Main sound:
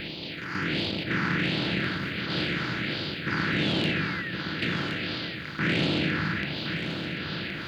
sigh